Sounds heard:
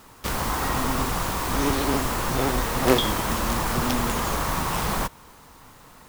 insect, wild animals, animal